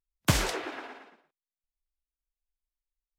Shot,scifi,powerdown
Scifi gun shot. Great for films and games.